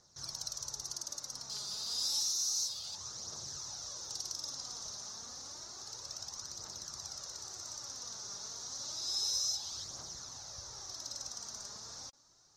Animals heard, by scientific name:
Magicicada cassini